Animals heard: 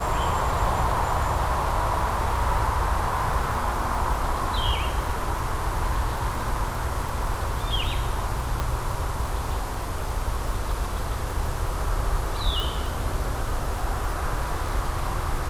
Great Crested Flycatcher, Yellow-throated Vireo